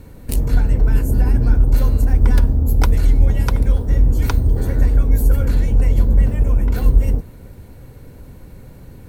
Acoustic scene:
car